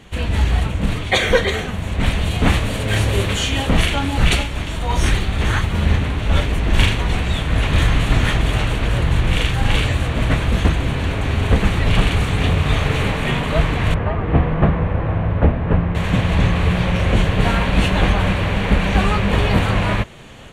Tram rides over the bridge1
Tram rides over the bridge.
Recorded: 2012-11-05.
bridge, city, noise, town, tram